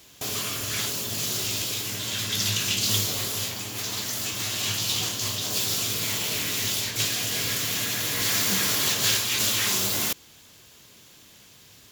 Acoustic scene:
restroom